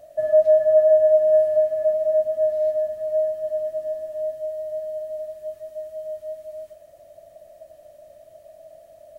Synthetic Bell Sound. Note name and frequency in Hz are approx.
digital, bell, synth